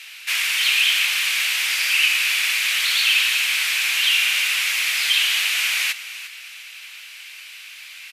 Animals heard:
Red-eyed Vireo